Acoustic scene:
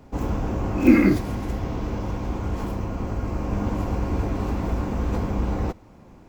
bus